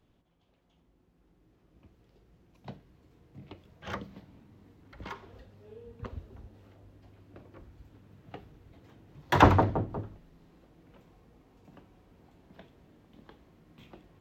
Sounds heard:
door open close, footsteps